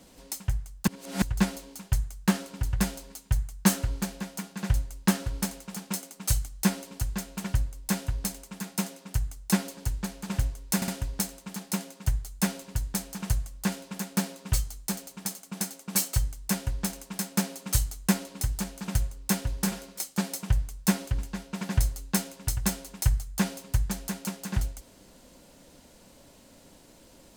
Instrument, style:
drum kit, dance